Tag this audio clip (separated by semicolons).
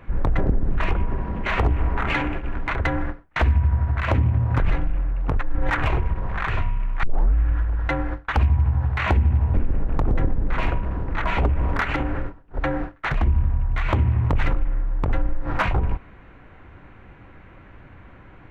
crush; africa; weed; deep; drum; distortion; slow